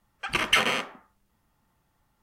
Wood Creak Single V9
A single creaking wooden floor step. This is one of multiple similar sounds and one longer recording with 4 creaks in the same sound pack.
walk, squeaking, timber, squeak, creaking, creak, stepping, step, floorboard, bending, wood, squeaky, bend, creaky, walking